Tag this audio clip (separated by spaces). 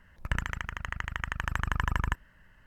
clicking effect predator smacking snaping speak thinking